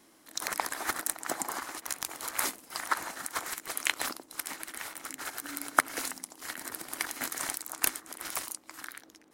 delphis MARLBORO PACKET CRUNCH
MARLBORO CIGARETTE PACKET CRUNCHING IN MY FINGERS
packet, folie, crunch, marlboro, delphis